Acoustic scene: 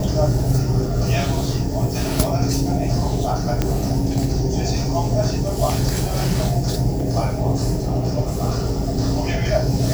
elevator